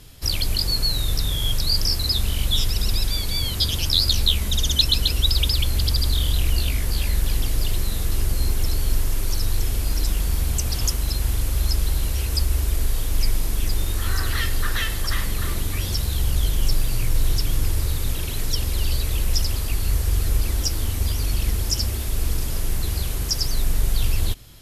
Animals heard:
Erckel's Francolin, Eurasian Skylark